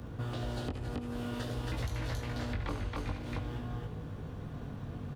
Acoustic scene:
kitchen